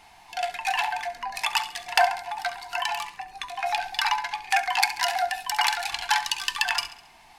Bamboo Chimes, A
Audio of a set of bamboo chimes in a gift shop at the Jacksonville Zoo in Florida. I have removed a large amount of noise. The recorder was about 15cm away from the chimes.
An example of how you might credit is by putting this in the description/credits:
The sound was recorded using a "H1 Zoom recorder" on 22nd August 2017.
bamboo, chime, chimes, wood, wooden